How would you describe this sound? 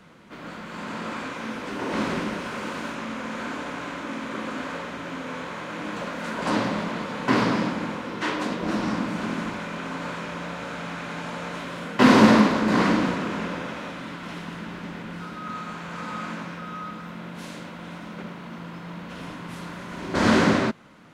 Garbage Truck 01
waste management truck empties dumpster early morning
management, basura, waste, truck, Garbage